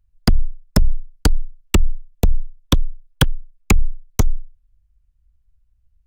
A synthesized indicator light. apply IR to suit interior of choice. Handy for post production where the indicator light is missing.